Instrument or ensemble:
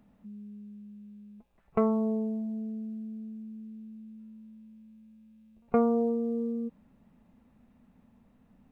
electric guitar